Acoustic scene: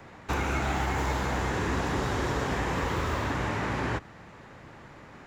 street